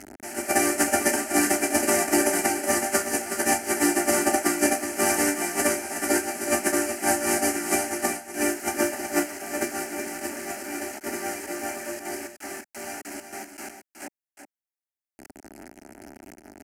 ae radiation
Created in Reason using the Thor synthesizer
grain, granular, synth